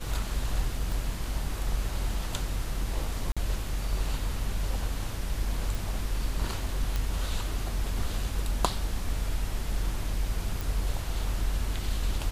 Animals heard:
Black-throated Green Warbler